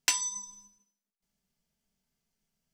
Recording direct to PC back in 1999. Hitting a 6" spackle knife with a wrench or a screwdriver (I forget). Shaking the knife on this one for a tremelo effect.
bell, spackle-knife